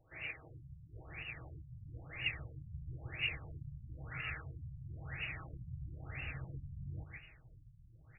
best bird spot ever
Birds in urban background
bird, singingbirdsongbird